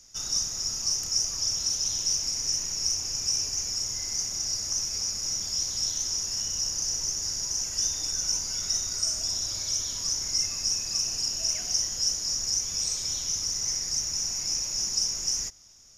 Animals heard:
Black-capped Becard, Collared Trogon, Dusky-capped Greenlet, Hauxwell's Thrush, Pygmy Antwren, Yellow-margined Flycatcher, unidentified bird